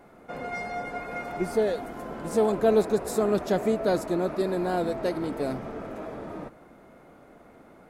Sounds recorded at the Lucha Libre - Mexican wrestling... we were sitting near the front. 'Super Porky' was one of the luchadores… Mexico City, December 2013. Recorded using Roland Edirol digital voice recorder.
wrestling, Luchadores, Mexico, Libre, Lucha